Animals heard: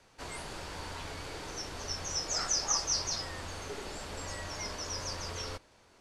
Slate-throated Redstart